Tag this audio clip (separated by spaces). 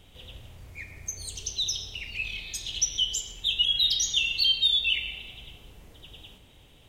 flickr blackcap wind field-recording birdsong